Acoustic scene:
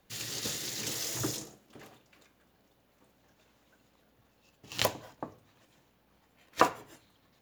kitchen